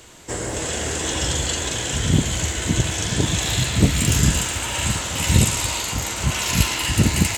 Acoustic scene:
street